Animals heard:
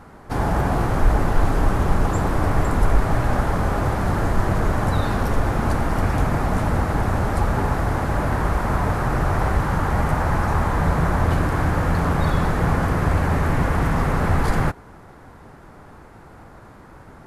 Black-capped Chickadee, Northern Flicker